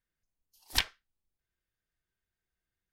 Fast Page Turn - 5
Turning a page of a book
book, books, flick, flip, flipping, library, newspaper, page, pages, paper, read, reading, swoosh, turn, turning, whoosh, woosh